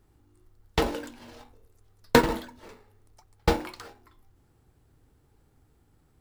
Bucket Full of water on hard surface hit Close
Bucket, water, hit